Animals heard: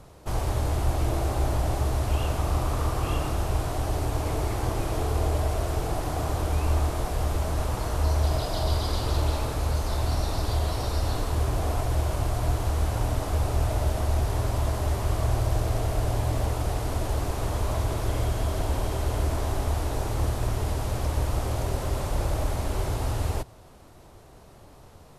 Common Yellowthroat, Great Crested Flycatcher, Northern Waterthrush